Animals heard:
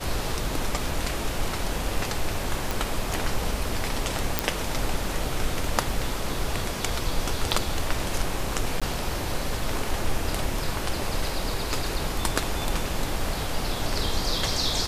Ovenbird, Song Sparrow